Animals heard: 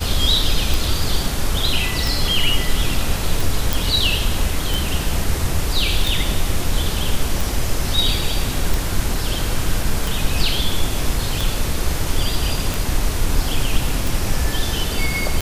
Hermit Thrush, Ovenbird, Red-eyed Vireo